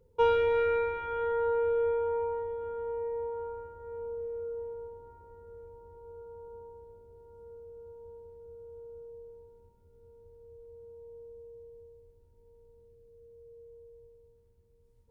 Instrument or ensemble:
grand piano